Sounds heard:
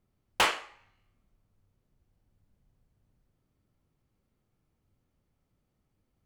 clapping, hands